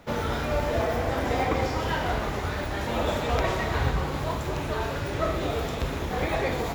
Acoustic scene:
subway station